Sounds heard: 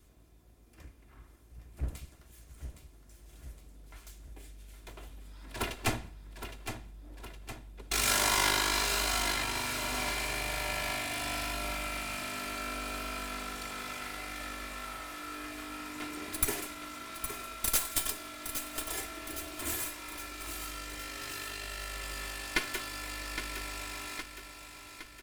coffee machine, cutlery dishes, footsteps, wardrobe drawer open close